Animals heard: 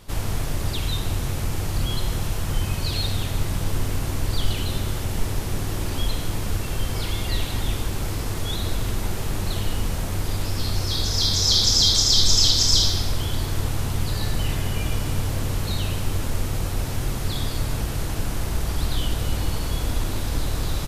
Blue-headed Vireo, Hermit Thrush, Ovenbird